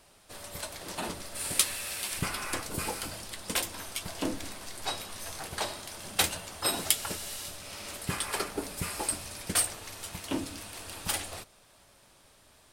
Robot Assembly
Small robot assembling parts made of aluminum and other metals. Recorded with Tascam DR-40, internal mics.